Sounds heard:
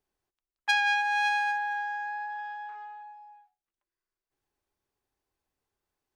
trumpet, brass instrument, musical instrument, music